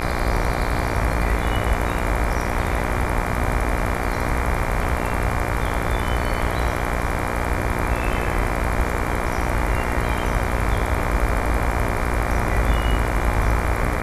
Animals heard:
Wood Thrush